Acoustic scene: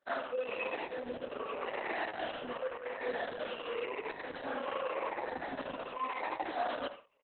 crowded indoor